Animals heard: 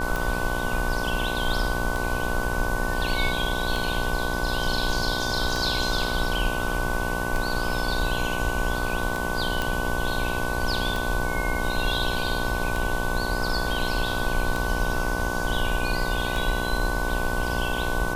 Black-throated Blue Warbler, Eastern Wood pewee, Hermit Thrush, Ovenbird, Red-eyed Vireo